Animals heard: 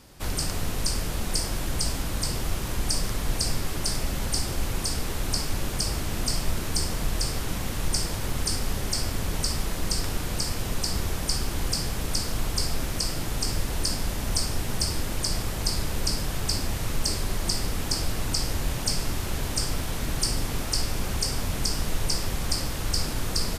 Eastern Chipmunk